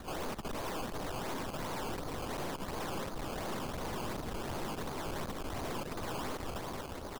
Walking in the snow. Quiet surroundings. Rather rhythmic.
rhythm, snow, winter, walking, dynamic